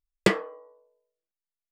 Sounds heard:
snare drum, drum, percussion, musical instrument, music